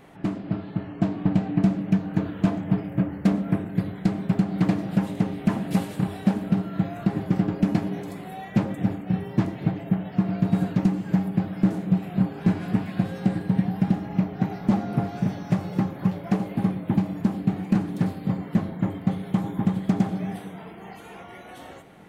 tambor mexica
Grabación realizada en el zócalo de la Ciudad de México, en julio 2019. Se escucha un tambor tradicional mexica (huéhuetl) y el rumor de la gente en la plaza.
Recording made at downtown Mexico City, in July 2019. A traditional Mexican drum (huéhuetl) and the rumor of people in the square are heard.
azteca, aztec-rythm, ethnic-drum, mexico, percussion, tambor